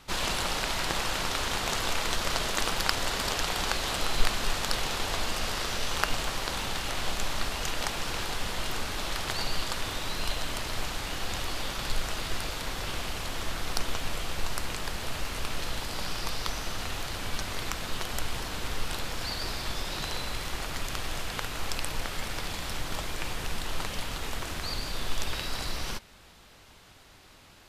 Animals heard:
Black-throated Blue Warbler, Eastern Wood pewee